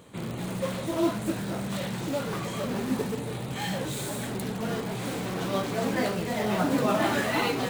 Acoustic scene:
restaurant